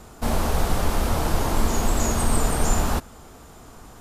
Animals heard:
Blackburnian Warbler